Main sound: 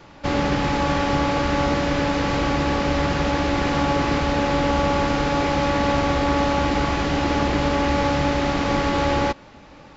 fan